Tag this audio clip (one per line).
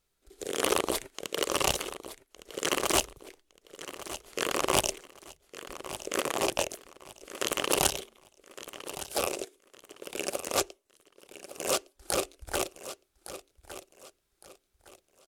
Foley
hairbrush
hygiene
morning-routine
onesoundperday2018